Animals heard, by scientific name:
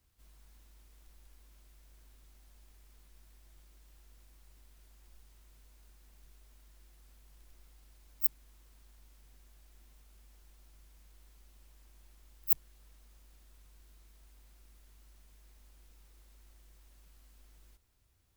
Phaneroptera falcata